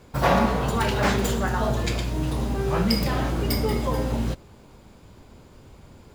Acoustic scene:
restaurant